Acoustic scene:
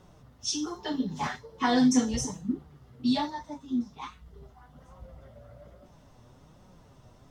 bus